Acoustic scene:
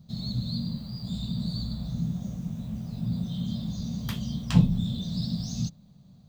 park